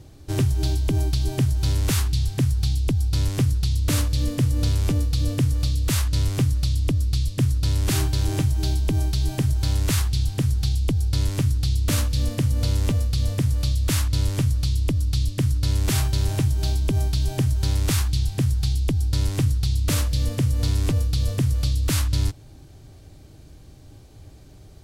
Electronic music loop M1.
Synths:Ableton live,Silenth1,M1
Synth, original, loop, bass, techno, kick, electro, music, house, hard, M1, Electronic, beat, drum, dance